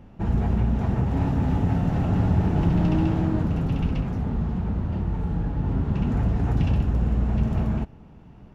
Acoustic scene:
bus